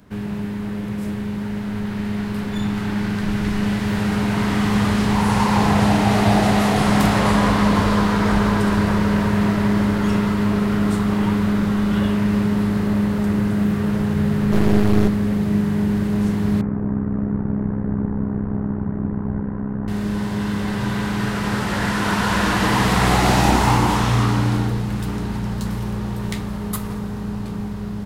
Outdoor ambience
The side of a street with a few passing cars and the buzzing of a vending machine
ambient, traffic, general-noise, ambience, roomtone